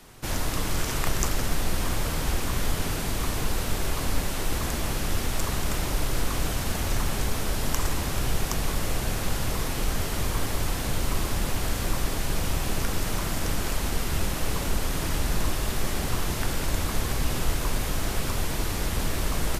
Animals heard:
Eastern Chipmunk